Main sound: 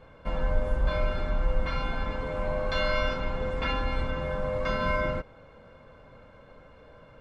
bell